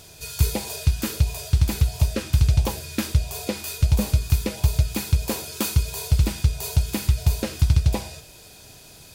Drum pattern played on e-drums, in the fashion of industrial metal, with double kick